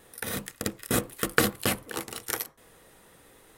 Scraping freezer ice with a knife